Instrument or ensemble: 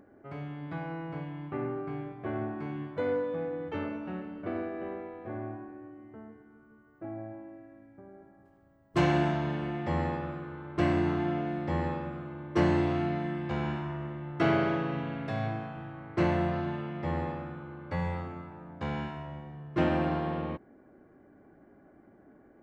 solo piano